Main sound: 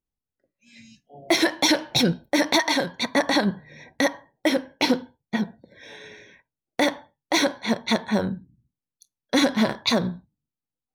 cough